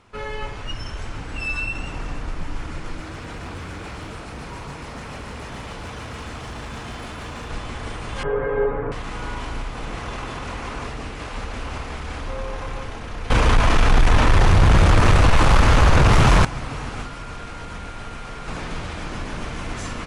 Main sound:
truck